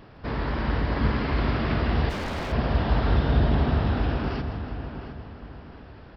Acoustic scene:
street